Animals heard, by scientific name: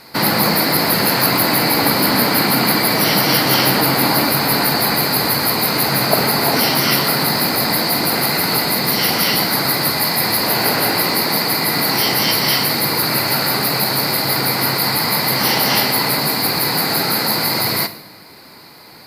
Pterophylla camellifolia